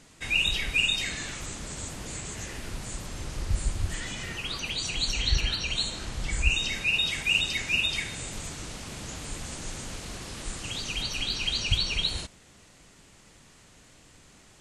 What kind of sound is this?
Chirping Birds 2008
Chirping Birds at my home in Arkansas.
birds, chirping